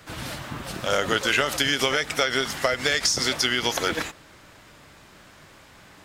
Detención de inmigrante escondido en el remolque de un camión en las inmediaciones del paso de Calais (Francia)
Immigrant Detention hidden in the trailer of a truck near the Pas de Calais (France)